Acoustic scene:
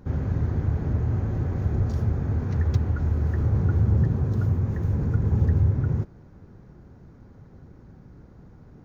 car